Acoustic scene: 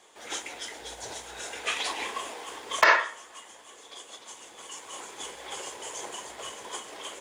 restroom